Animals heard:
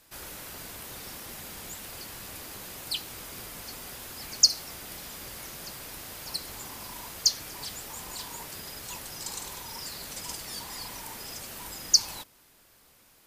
Scarlet-chested Sunbird